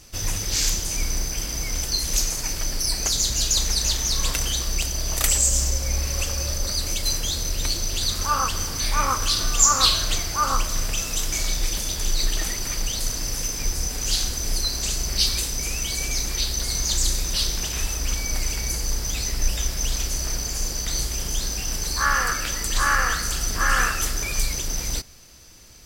Forest. Quiet steps, birds and crickets // Metsä. Hiljaisia askelten ääniä, lintuja ja sirkkoja.
Paikka/place: Intia / India
Aika/date: 1982